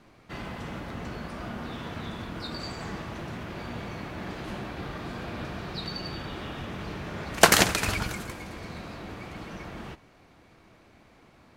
20070120.collared.dove.02
mid-side stereo recording of a couple of Collared doves resting on the plants at my balcony. You can hear the noise of their fluttering at the end when they got scared and left. Chruch bells, canaries, and city noise in background. Senn ME66+AKG CK94 > Shure FP24 > Edirol R09